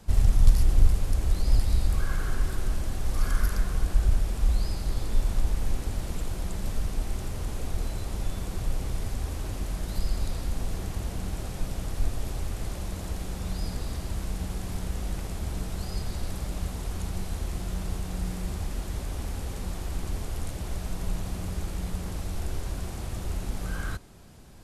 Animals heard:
Eastern Phoebe, Red-bellied Woodpecker, unidentified bird